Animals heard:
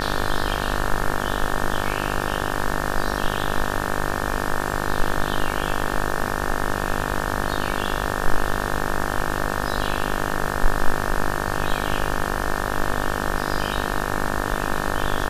Red-eyed Vireo, Scarlet Tanager